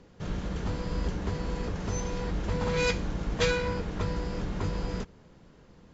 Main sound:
slide rail